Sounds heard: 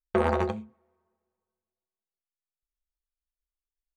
musical instrument, music